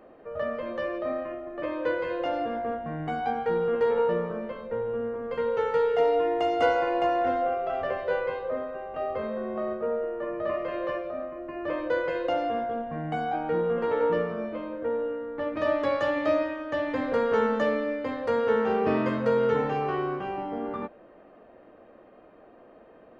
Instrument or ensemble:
solo piano